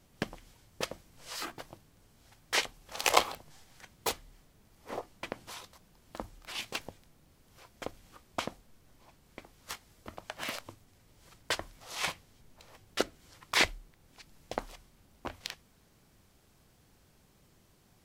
paving 11b sneakers shuffle tap
Shuffling on pavement tiles: sneakers. Recorded with a ZOOM H2 in a basement of a house: a wooden container filled with earth onto which three larger paving slabs were placed. Normalized with Audacity.